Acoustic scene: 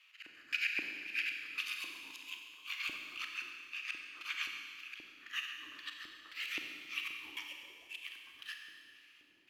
restroom